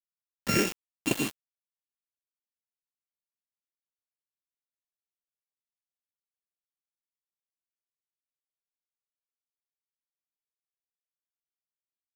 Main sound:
cough